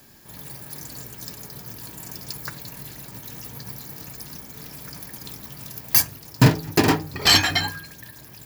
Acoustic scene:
kitchen